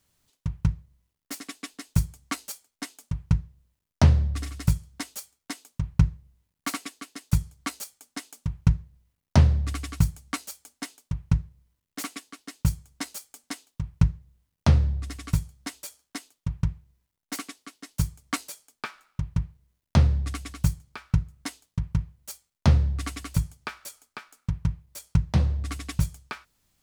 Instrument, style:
drum kit, rock